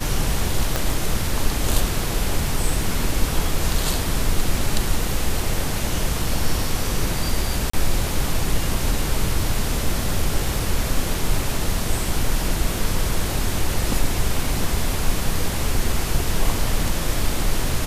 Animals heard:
Black-throated Green Warbler